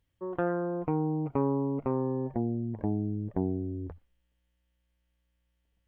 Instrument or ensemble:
electric guitar